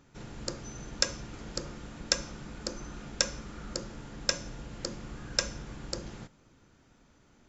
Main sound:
valve